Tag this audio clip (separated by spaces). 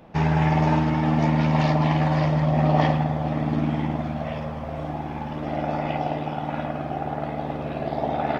aeroplane aviation plane